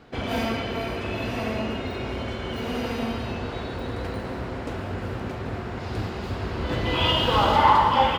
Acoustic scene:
subway station